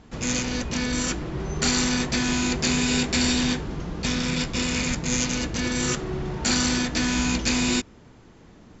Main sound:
slide rail